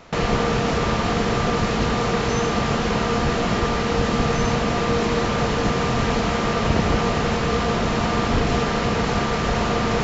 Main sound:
fan